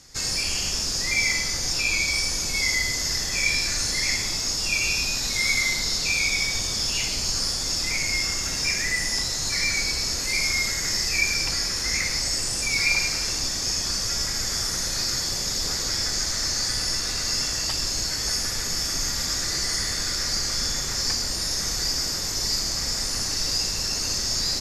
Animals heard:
Amazonian Barred-Woodcreeper, Hauxwell's Thrush, unidentified bird